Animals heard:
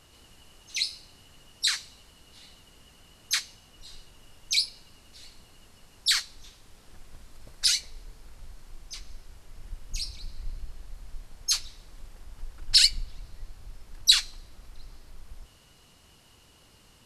Black-headed Saltator